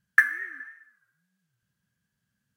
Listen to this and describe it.
ss-pingaling sn
A commodore 64 / submarine tone
electronic, snare